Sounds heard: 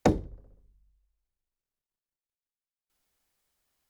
knock, wood, door, domestic sounds and home sounds